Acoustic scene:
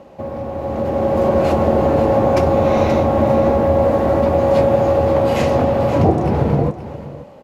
bus